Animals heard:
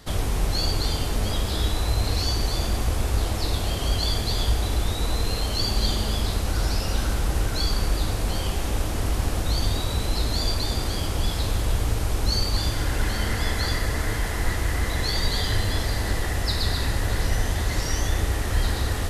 American Goldfinch, Eastern Wood-Pewee, Pileated Woodpecker